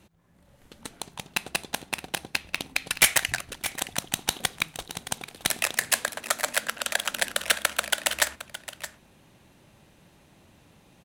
Sounds from objects and body sounds recorded at the 49th primary school of Athens. The source of the sounds has to be guessed.